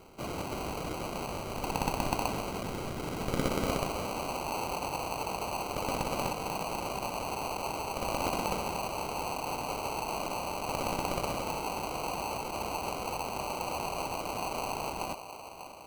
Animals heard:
Black-throated Green Warbler, Downy Woodpecker